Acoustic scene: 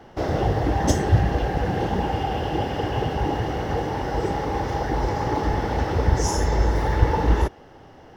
subway